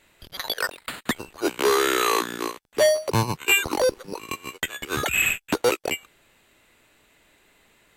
DIGITAL PUKE. one of a series of samples of a circuit bent Speak N Spell.
bent, circuit, circuitbent, glitch, lo-fi, lofi, speak, spell